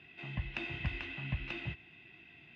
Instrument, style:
drum kit, jazz